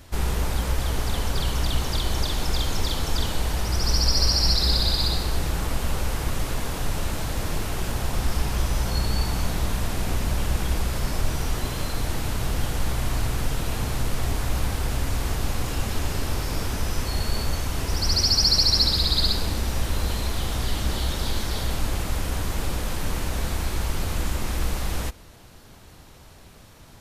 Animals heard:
Black-throated Green Warbler, Ovenbird, Pine Warbler